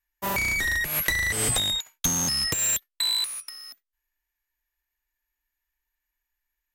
FuzzGroove 125bpm03 LoopCache AbstractPercussion
Abstract Percussion Loop made from field recorded found sounds